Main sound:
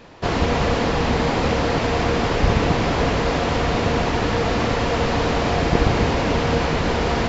fan